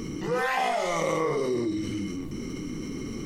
Damaged 4 - The Ridge - Host
Part of a screaming mutant I made for a student-game from 2017 called The Ridge.
Inspired by the normal zombies in Left 4 Dead.
Recorded with Audacity, my voice, friends and too much free-time.
mutated, mutant, zombie, scary, crazy, bioshock, left4dead, mutation, sci-fi, fear, alien, screaming, monster, attack, thrill, terror, horror, criminal, creepy